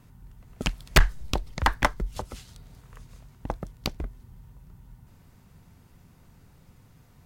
walking footsteps flat shoes tile floor 1
A woman walking on tile floor in flat shoes (flats). Made with my hands inside shoes in my basement.